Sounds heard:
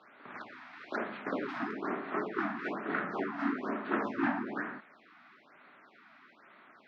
walk and footsteps